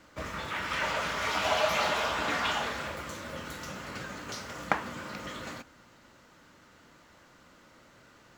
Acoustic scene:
restroom